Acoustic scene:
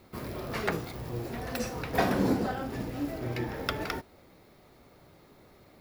restaurant